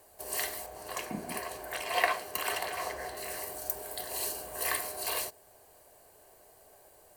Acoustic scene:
kitchen